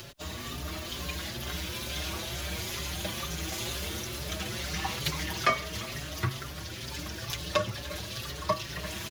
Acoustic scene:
kitchen